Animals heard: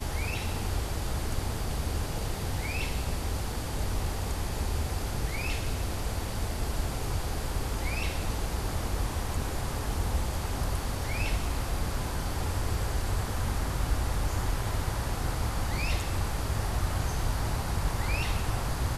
Great Crested Flycatcher